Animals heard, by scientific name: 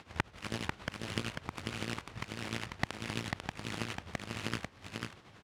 Myrmeleotettix maculatus